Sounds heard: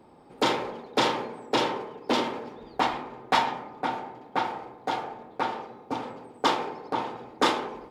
tools